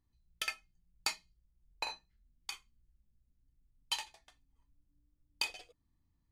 31-pateando-platos
This is a foley of plates clinking it was done by clinking plates, this foley is for a college project.
crash, chaotic, foley, plates, clatter